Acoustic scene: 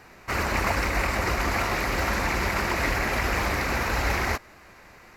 park